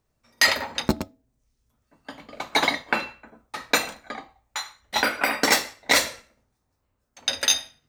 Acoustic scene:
kitchen